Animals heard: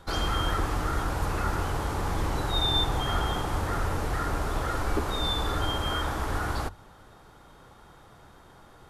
American Crow, Black-capped Chickadee, Yellow Warbler